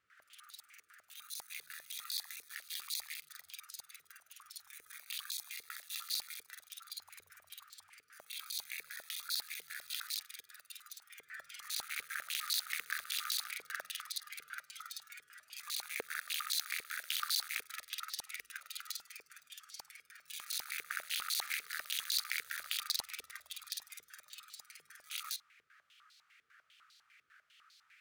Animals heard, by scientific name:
Conocephalus dorsalis